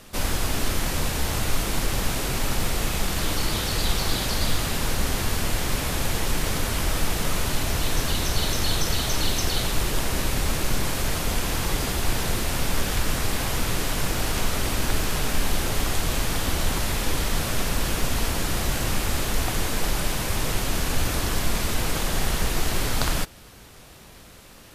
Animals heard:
Ovenbird